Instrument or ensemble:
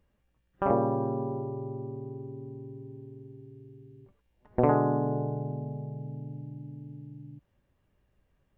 electric guitar